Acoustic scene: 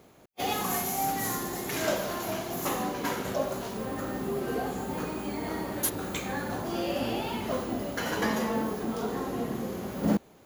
cafe